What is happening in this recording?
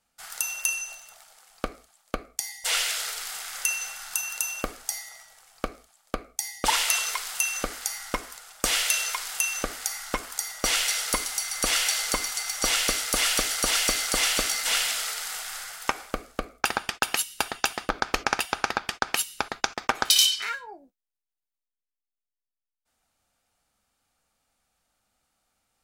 Cabbage Pancake Beat
Percussion from kitchenware while preparing cabbage pancakes. All samples recorded from my kitchen and re-arrange in Mixcraft 8 home studio.